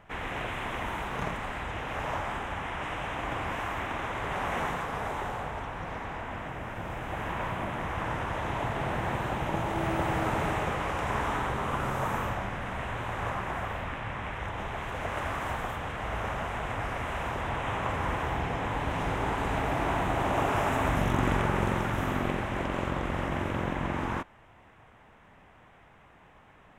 Hwy 134 in Burbank (Binaural)
(RECORDER: ZoomH4nPro 2018)
(MICROPHONES: Binaural Roland CS-10EM In-Ear Monitors)
As these are recorded using binaural in-ear mics, I purposefully don't turn my head to keep the sound clean and coming from the same direction.
This is traffic on Hwy 134 (next to Walt Disney Studios / Warner Brothers Studios) recorded while standing on the Hollywood Way overpass on 11/16/2018 in Burbank, CA. Surprisingly, traffic flow was pretty good and I would assume cars were traveling around 40 to 50 MPH.
Enjoy,
motorcycles, sound-effects, ambience, city, trucks, binaural, motorway, cars, road, background, driving, highway, street, ambient, traffic, field-recording, soundscape, freeway